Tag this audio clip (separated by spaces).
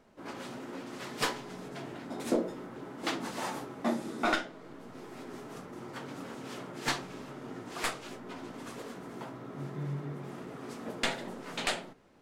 cleaning basement bassment set-noise noise washing cellar laundry bath bathroom